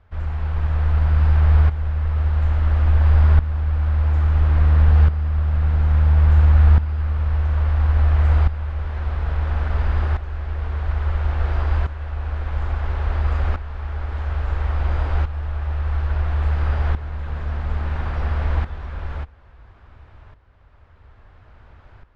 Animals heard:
Rufous-capped Warbler